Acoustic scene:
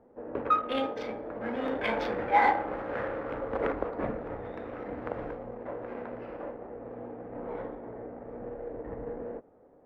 elevator